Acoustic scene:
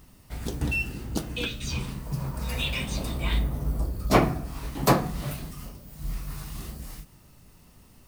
elevator